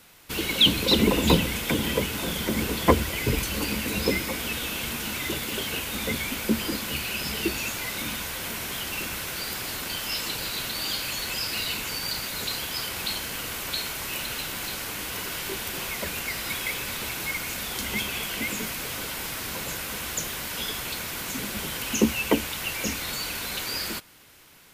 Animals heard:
Little Bee-eater